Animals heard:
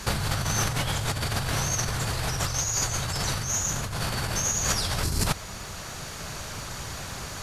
Buff-throated Saltator